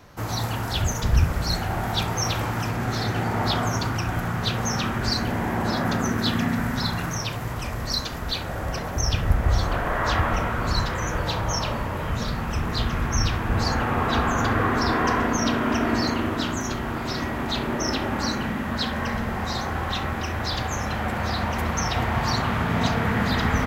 Sunny February afternoon, Røsnæs Kalundborg in Denmark. Garden surroundings. A single bird is singing, wind, bamboo bush weaves in the air, distant cars and a plane overfly. Recorded with Zoom H2 build in microphones.
airplane, ambience, ambient, bird, bush, denmark, distant-cars, field-recording, garden, kalundborg, nature, plane, rumble, soundscape, wind